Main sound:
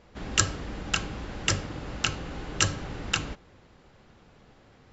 valve